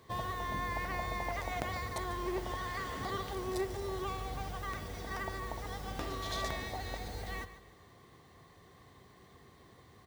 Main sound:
mosquito